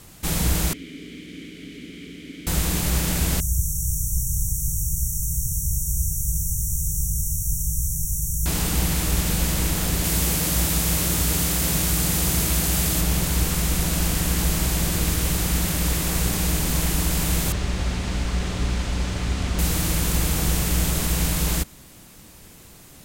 cassette tape hiss and ground hum white noise static full level +switch on, off
switch, ground, white, static, off, tape, hiss, noise, cassette, full, level, hum